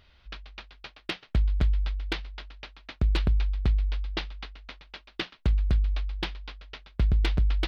This is a sample rhythm from my collab piece with Snapper 4298.
It was created using a Buzz machine that emulates the 808 classic drum machine.
117 BPM.